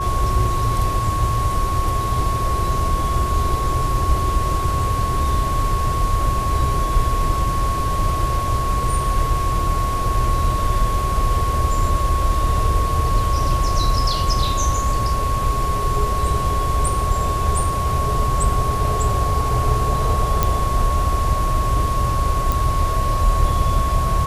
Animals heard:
Black-capped Chickadee, Ovenbird